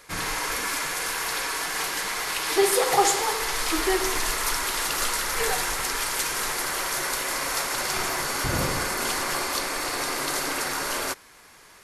TCR Sonicsnaps HCFR Anouck,Naïg,Florine,Clara-toilettes
pac, TCR